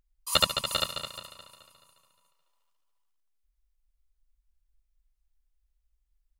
Metal Drops 2
Tweaked percussion and cymbal sounds combined with synths and effects.
Abstract, Dripping, Drops, Metal, Metallic, Percussion, Sound-Effect